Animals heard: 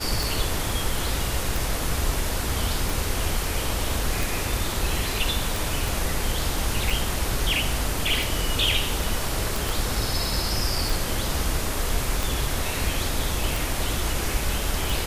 Orange-crowned Warbler, Western Tanager